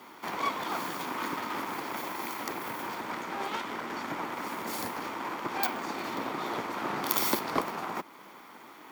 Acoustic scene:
park